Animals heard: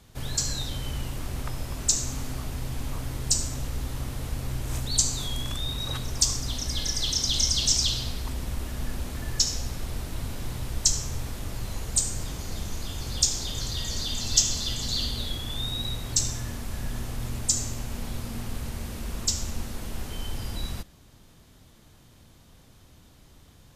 Eastern Chipmunk, Eastern Wood pewee, Hermit Thrush, Ovenbird